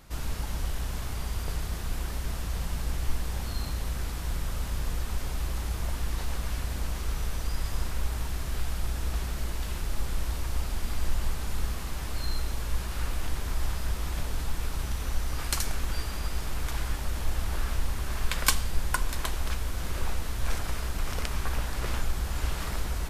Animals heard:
Black-throated Green Warbler, Hermit Thrush